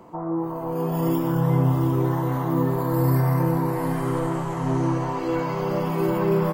I made this in garage band for fun using the piano roll feature. I really liked how it came out and figured that someone might want to use it in a horror game / Movie / whatever.
I did my best to make it loopable but it might not sound quite right.